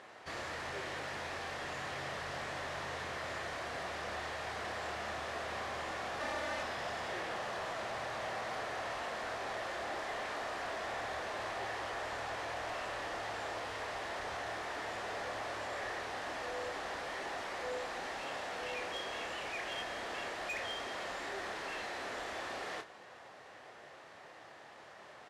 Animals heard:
American Robin, Gray Catbird, Mourning Dove